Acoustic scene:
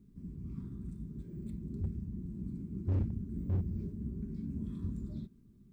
park